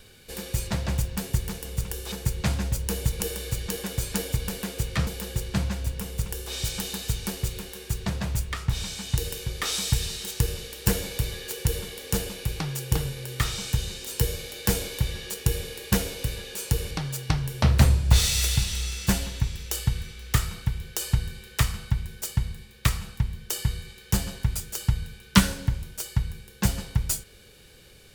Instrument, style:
drum kit, latin